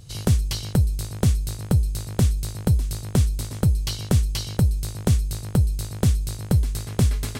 Sicily House Fill-in
Sicily House Beats is my new loop pack Featuring House-Like beats and bass. A nice Four on the Floor dance party style. Thanks! ENJOY!
dance, chilled-house, beat, italy, bassy, four-on-the-floor, house, 125bpm